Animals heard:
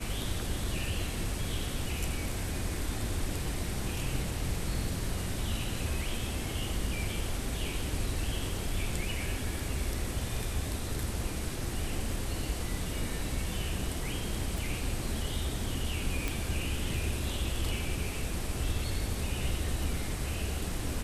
Scarlet Tanager, Wood Thrush